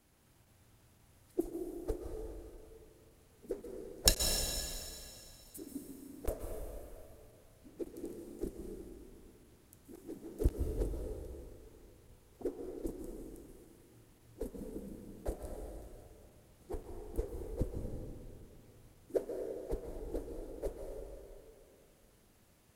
Natural air whooshes made with wooden tubes in air. Recorded in my home studio without noise cover.
air, attack, bamboo, domain, flup, movement, natural, public, punch, real, stick, swash, swhish, swish, swoosh, swosh, whoosh, wisch, wish, woosh